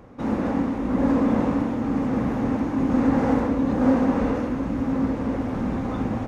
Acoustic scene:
subway